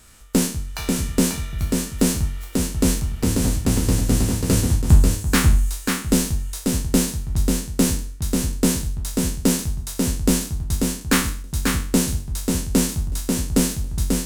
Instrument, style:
drum kit, rock